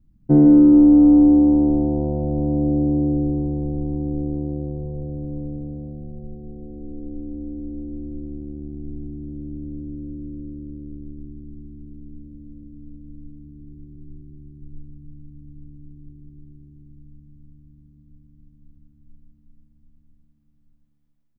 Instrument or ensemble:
folk harp